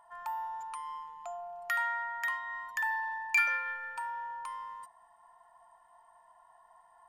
Pozytywka F.Chopin nokturn recorded by mxl 440
Fryderyk Chopin Tristesse piano jewellery box recorded by MXL 440